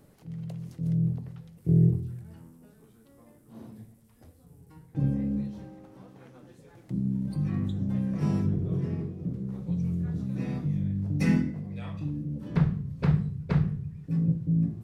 Preparing for music performance. Some bass notes, guitar chords and drum hits. Recorded with Zoom H1 at Music Contest at Košice.